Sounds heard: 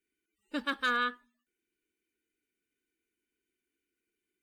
laughter, human voice